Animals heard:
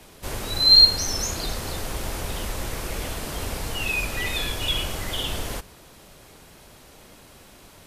Black-headed Grosbeak, Hermit Thrush